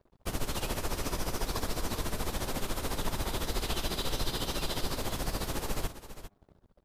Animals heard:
Chestnut-sided Warbler, Ovenbird